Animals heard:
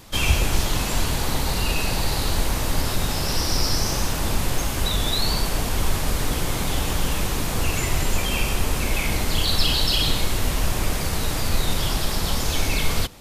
American Robin, Black-throated Blue Warbler, Eastern Wood pewee, Mourning Warbler, Pine Warbler